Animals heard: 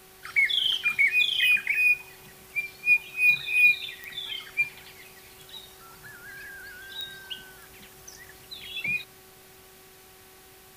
Sulphur-breasted Bushshrike